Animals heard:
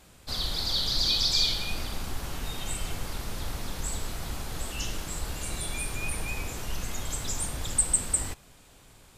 Ovenbird, Tufted Titmouse, Unknown Mammal, Wood Thrush